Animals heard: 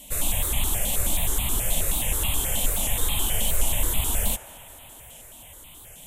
Blue Jay